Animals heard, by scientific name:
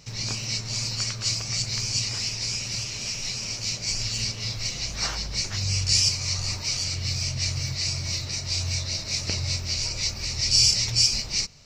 Cicada orni